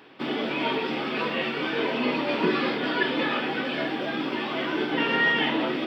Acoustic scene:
park